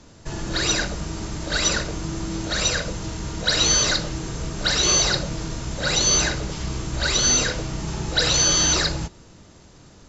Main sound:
slide rail